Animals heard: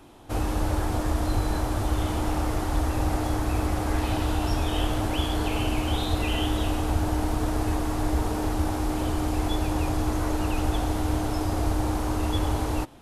Baltimore Oriole, Scarlet Tanager